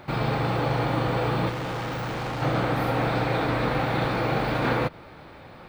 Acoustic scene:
elevator